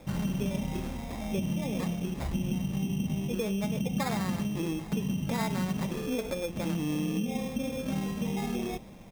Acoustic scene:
cafe